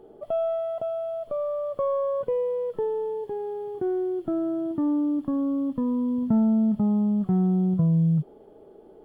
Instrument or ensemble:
electric guitar